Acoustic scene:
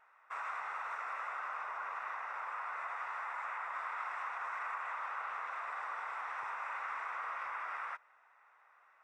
street